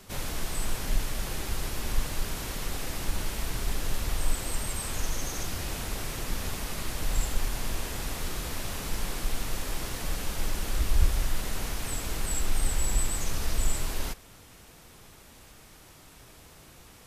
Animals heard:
Golden-crowned Kinglet